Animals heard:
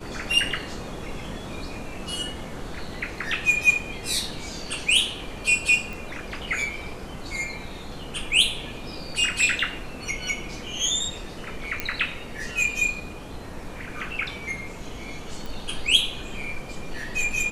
Iiwi, Omao